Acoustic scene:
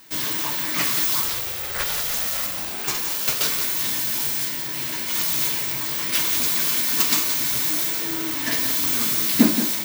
restroom